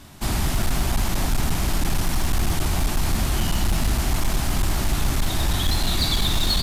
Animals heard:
Winter Wren